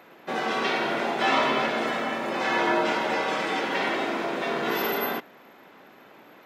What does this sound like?
20151207 pealing.bells
Pealing bells of Seville's Cathedral, Spanish talk and pedestrian noise in background. Soundman OKM mics into Sony PCM M10
voice, field-recording, city, street, talk, Spain, bells, Spanish, ambiance, church, binaural